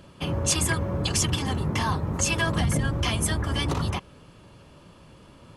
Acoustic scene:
car